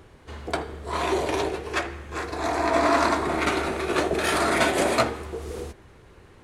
Scraping a metal bench with keys. A typical metal on metal sound.